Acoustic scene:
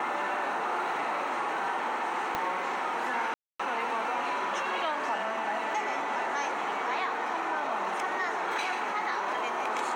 cafe